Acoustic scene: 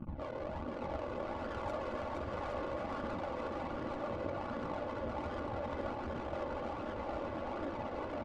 subway